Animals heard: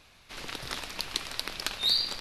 Iiwi